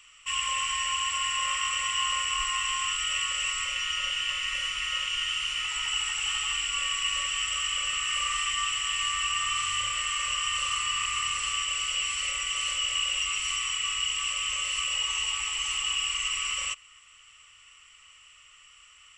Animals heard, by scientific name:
Boana lundii